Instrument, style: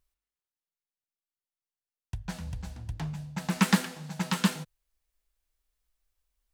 drum kit, pop